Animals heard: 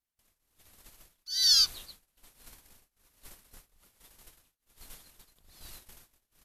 Eurasian Skylark, Hawaii Amakihi